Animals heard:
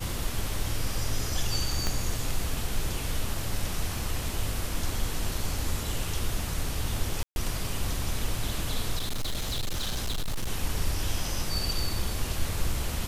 Black-throated Green Warbler, Ovenbird, Red-eyed Vireo